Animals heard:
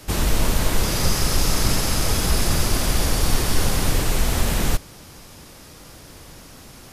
Red Squirrel